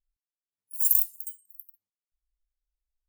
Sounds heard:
rattle, keys jangling, domestic sounds and home sounds